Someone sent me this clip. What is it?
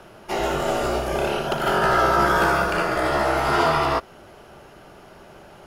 I manipulated the sounds of a zipper-like siuation
MTC500-M002-s13waking, unfoldingscary, zombiesuspensezipper